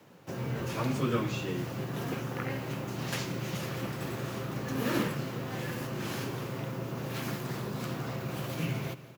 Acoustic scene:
crowded indoor